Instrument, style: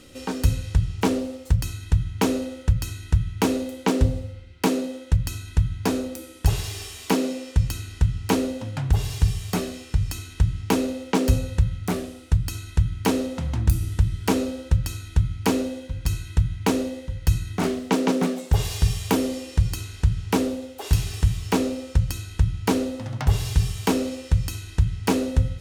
drum kit, rock